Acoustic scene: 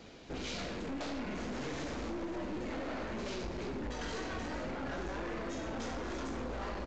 cafe